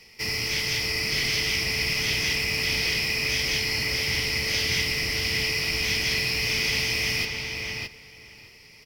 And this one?
Nighttime ambiance with lots of bugs (mostly cicadas, I think). Recorded in stereo.
cicadas, field-recording, night